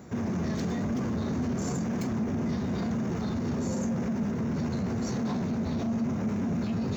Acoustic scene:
subway